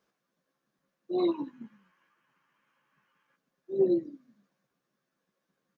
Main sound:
sigh